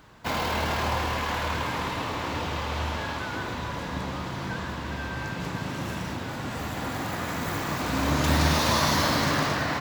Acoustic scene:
street